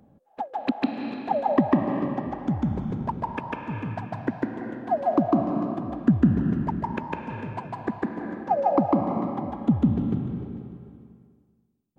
THE REAL VIRUS 04 - RESONANT FREQUENCY LOOP 100 BPM 4 4 - G#2
High resonant frequencies in an arpeggiated way at 100 BPM, 4 measures long at 4/4. Very rhythmic and groovy! All done on my Virus TI. Sequencing done within Cubase 5, audio editing within Wavelab 6.
100bpm, groove, loop, multisample, rhytmic, sequence